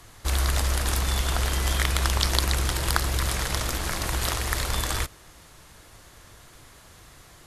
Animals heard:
Black-capped Chickadee